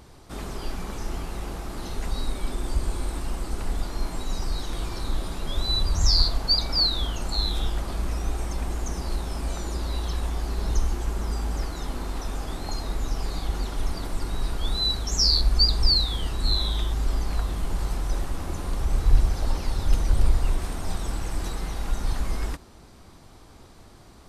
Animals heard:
Rufous-collared Sparrow